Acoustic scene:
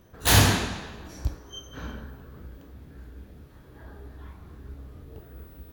elevator